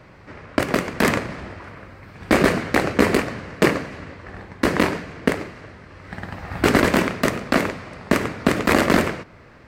Content warning
I made the recording in the town of Denholm in Scotland. In the recording you can hear fireworks, firecrackers. You can also hear the sounds of conversations in the crowd, screams of children, the sounds of a burning fire.On November 5 this year people across the UK light bonfires, let off fireworks, and burn effigies of a man named Guy Fawkes. The reason we do this is because it’s the anniversary of the Gunpowder Plot (1605); a failed attempt to blow up the Houses of Parliament in London by a group of dissident Catholics.
explosion, rockets, fire-crackers, boom